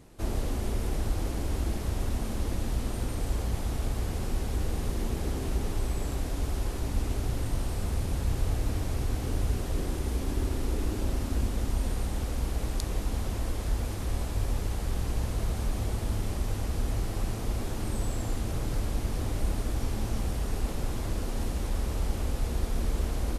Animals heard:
unidentified bird